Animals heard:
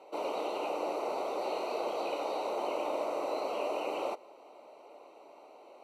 Ovenbird, Red-eyed Vireo